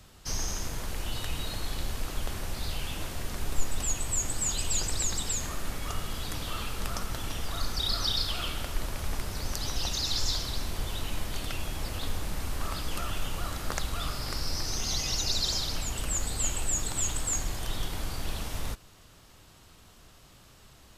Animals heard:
American Crow, Black-and-white Warbler, Black-throated Blue Warbler, Chestnut-sided Warbler, Hermit Thrush, Mourning Warbler, Red-eyed Vireo, Wood Thrush, Yellow-rumped Warbler